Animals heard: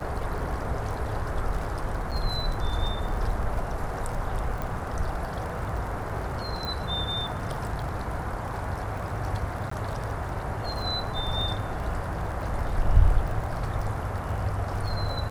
Black-capped Chickadee